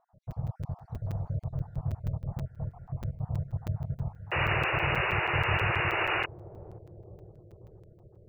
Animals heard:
Swamp Sparrow